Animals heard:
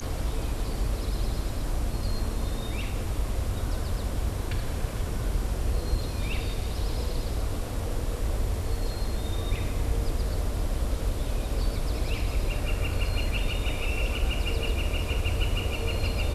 Black-capped Chickadee, Great Crested Flycatcher, Northern Flicker